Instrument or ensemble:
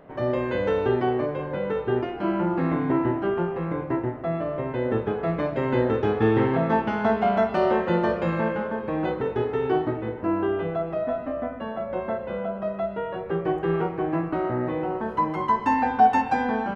solo piano